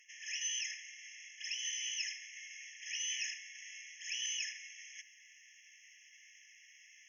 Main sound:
slide rail